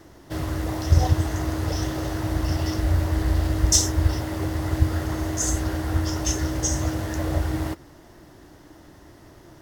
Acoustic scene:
subway